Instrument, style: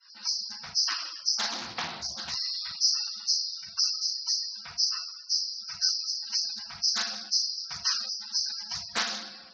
drum kit, funk